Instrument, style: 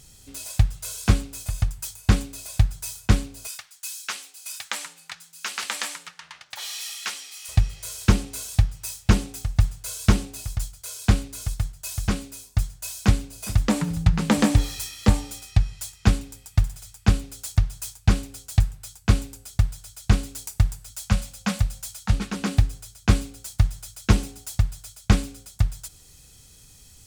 drum kit, dance